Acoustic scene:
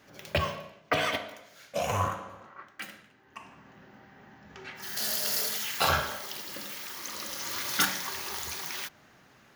restroom